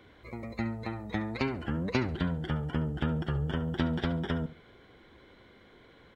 experimenting with a broken guitar string. a series of warbling, squirrelly notes. the variation in tone is caused by pulling the dead string at various strengths while plucking or striking it.
broken, experimental, guitar, notes, pluck, plucking, series, squirrelly, string, warble